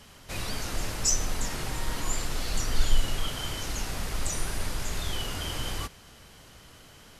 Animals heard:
Rufous-capped Warbler